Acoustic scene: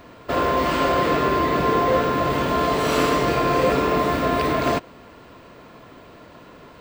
restaurant